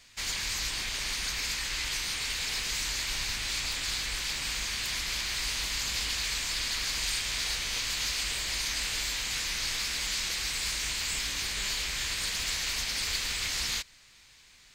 Murmuration edit
This is a recording after the murmuration when all of the starlings descended on a single tree.